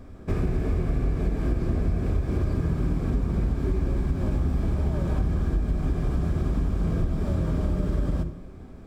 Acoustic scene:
subway